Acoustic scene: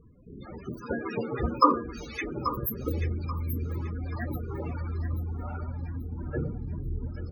elevator